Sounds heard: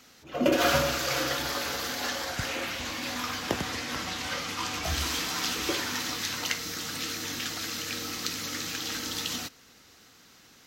running water, toilet flushing